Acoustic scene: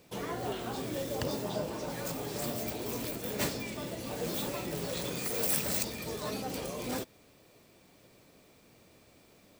crowded indoor